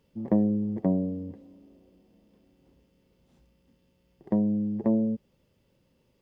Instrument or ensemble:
electric guitar